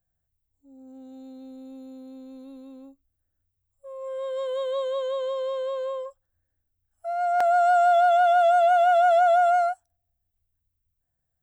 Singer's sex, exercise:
female, long tones